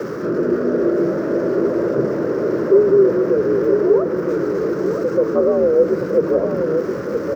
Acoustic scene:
residential area